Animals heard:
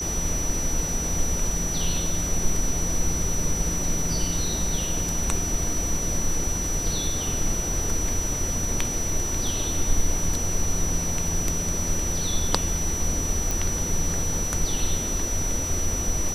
Blue-headed Vireo